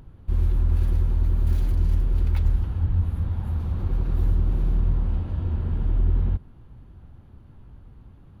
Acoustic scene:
car